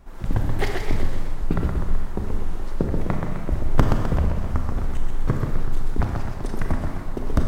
Sound Walk - Walking over Wood Bridge
Footsteps walking over a wooden bridge